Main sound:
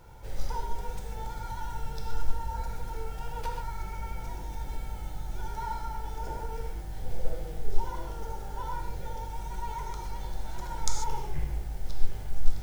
mosquito